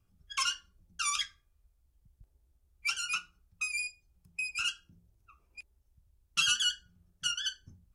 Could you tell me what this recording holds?
squeaky valve 2
a shower valve turned on - water turned off. It made a nice squeak.
SonyMD (MZ-N707)
valve, plumbing, squeak